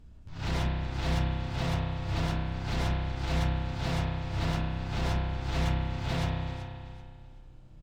A basic beat made using Mixcraft 9.
loop, digital, percussion